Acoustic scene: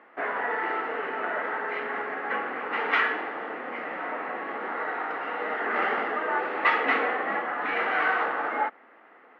cafe